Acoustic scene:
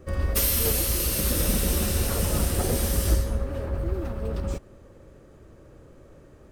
bus